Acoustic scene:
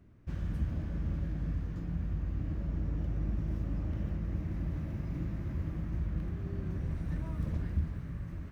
bus